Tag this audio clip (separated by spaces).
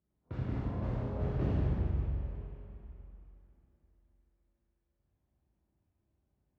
death sfx rpg video-game horror games gaming lost lose videogames fail gamedev terrifying game fear frightful jingle indiegamedev epic indiedev frightening scary gamedeveloping fantasy